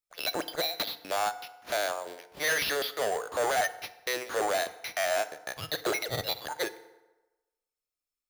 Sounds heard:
speech, human voice